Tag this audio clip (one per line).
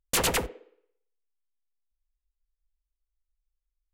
mettalic
zap